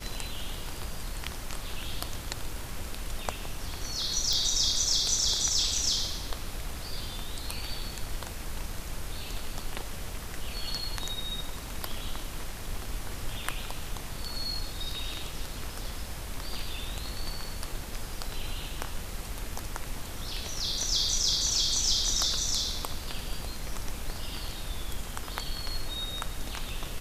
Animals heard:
Black-capped Chickadee, Black-throated Green Warbler, Eastern Wood pewee, Ovenbird, Red-eyed Vireo